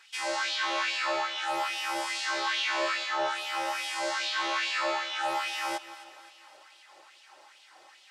Sound effect made with VOPM. Suggested use - Ambient forcefield loop
FM-synthesis, video-game